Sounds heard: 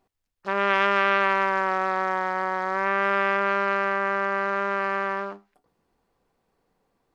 trumpet, brass instrument, musical instrument, music